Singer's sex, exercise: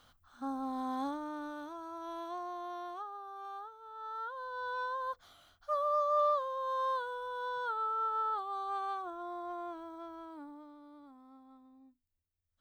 female, scales